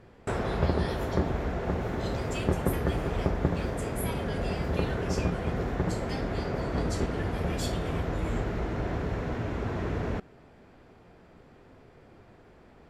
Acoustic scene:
subway